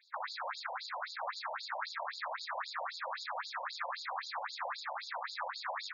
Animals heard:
Fox Sparrow, Western Tanager